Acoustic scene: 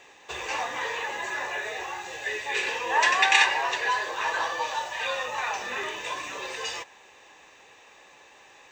restaurant